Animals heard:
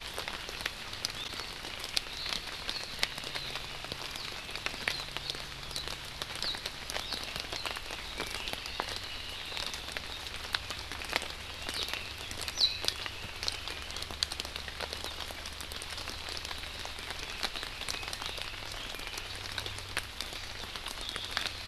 Omao, Red-billed Leiothrix, Warbling White-eye